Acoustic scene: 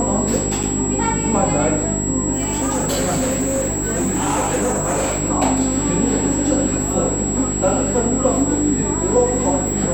cafe